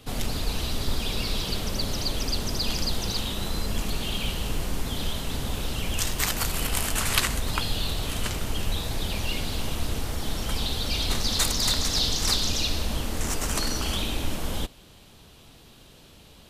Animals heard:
Eastern Wood pewee, Ovenbird, Red-eyed Vireo